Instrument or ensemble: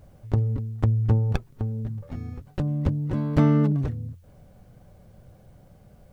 acoustic guitar